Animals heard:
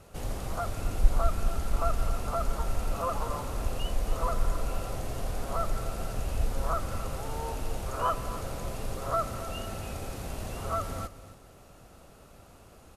Canada Goose